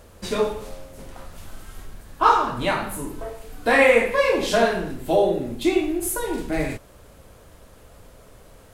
chinese music pipa voice
chinese traditional music recorded in Suzhou
voice, pipa, chinese, concert, music, live